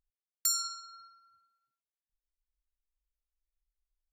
Calling Bell 01
Antique, Bell, Plate, Ringing